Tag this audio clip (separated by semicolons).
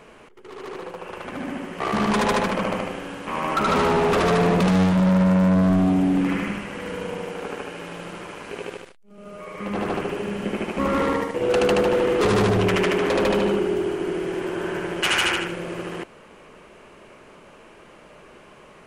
guitar; lo-fi; loud; noise